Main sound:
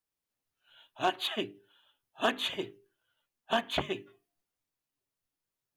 sneeze